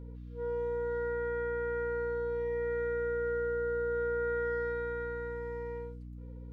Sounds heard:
wind instrument and woodwind instrument, musical instrument, music